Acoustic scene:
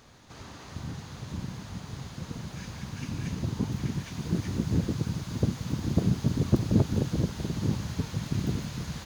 park